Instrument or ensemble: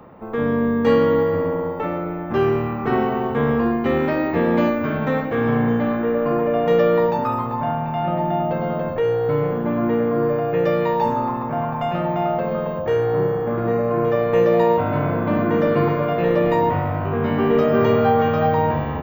solo piano